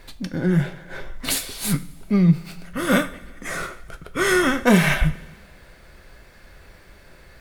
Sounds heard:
crying and sobbing, human voice